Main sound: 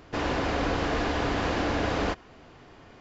fan